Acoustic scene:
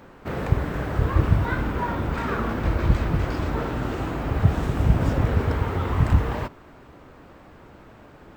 residential area